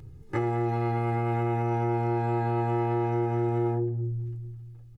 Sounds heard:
bowed string instrument, musical instrument, music